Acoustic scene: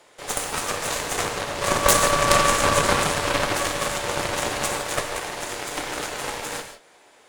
restroom